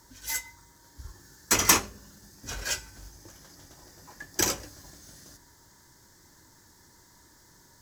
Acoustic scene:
kitchen